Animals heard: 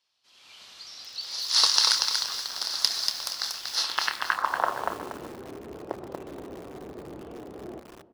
Chestnut-sided Warbler, Red-eyed Vireo